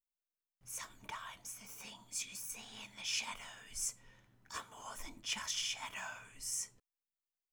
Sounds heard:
whispering, human voice